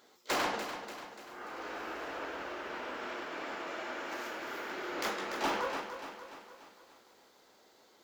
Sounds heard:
window open close